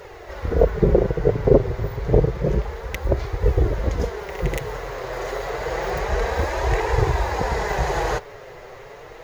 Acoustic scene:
residential area